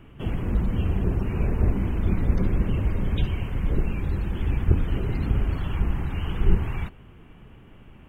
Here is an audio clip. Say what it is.
Thunder and Birds 02
Thunderstorm nearing, with evening birdsong
recordingthunder, birdsong, field